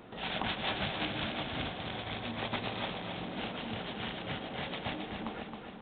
20060614.cheek.scratching.02
sound made scratching my (hairy) cheeks. Sennheiser ME66 >Shure FP24 > iRiver H120 (rockbox) / rascándome mi peluda cara
body, hair, scratching, unprocessed